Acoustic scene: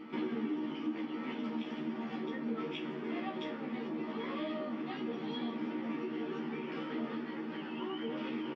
park